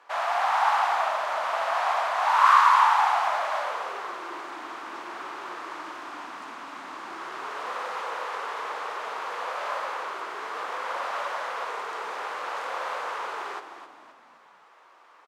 CP Whipping Wind Storm Heavy02
This is a synthetic simulataion of a heavy windstorm. Some high gusts, some low.
storm, weather